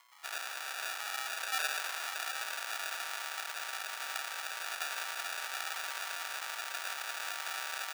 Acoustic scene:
elevator